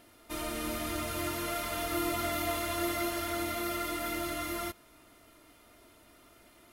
Melodie Anfang 2
Melodie voice synth space sadness
Melody, venus, mekur